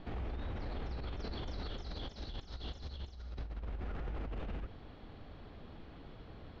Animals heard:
American Crow, Eastern Wood-Pewee, Ovenbird